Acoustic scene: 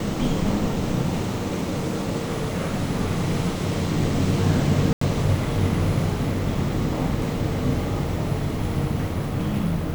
elevator